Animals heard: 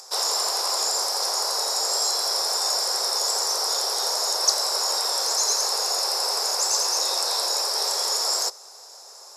Black-capped Chickadee, Cedar Waxwing